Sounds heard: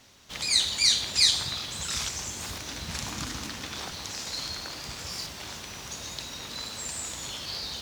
bird vocalization and bird call and bird song, bird, wild animals, animal